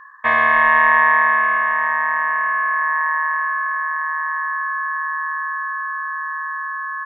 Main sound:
guitar